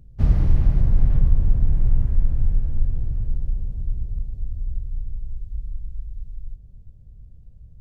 Impact Transition
Had a lot of fun with this one. Was up awaiting moderation but decided to make the brass slightly louder before it was approved. Used Kontakt, and Damage with a fair amount of compression on the master chain.
action, cinematic, cue, dramatic, movie, orchestral, scene, strings